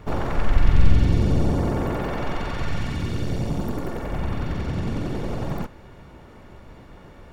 Noise Garden 25
1.This sample is part of the "Noise Garden" sample pack. 2 minutes of pure ambient droning noisescape. Strange weird noises and sweeps.
drone, effect, electronic, noise, reaktor, soundscape